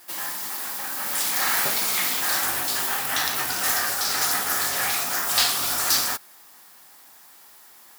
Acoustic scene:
restroom